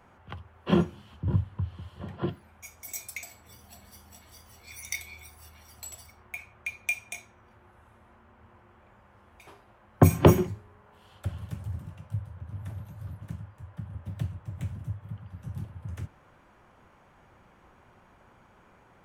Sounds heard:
cutlery dishes, keyboard typing